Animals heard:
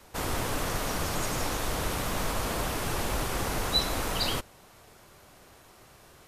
Fox Sparrow